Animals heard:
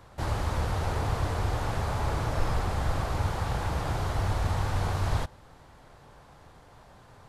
Ovenbird, Red-winged Blackbird